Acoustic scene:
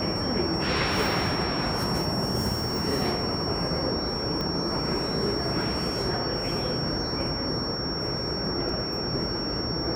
subway station